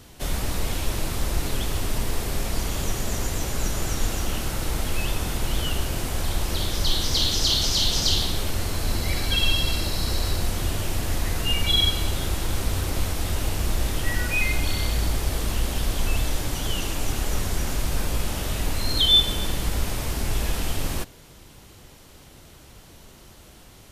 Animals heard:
Black-and-white Warbler, Ovenbird, Pine Warbler, Rose-breasted Grosbeak, Wood Thrush